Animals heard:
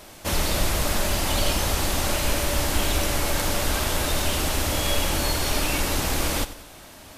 Hermit Thrush, Ovenbird, Red-eyed Vireo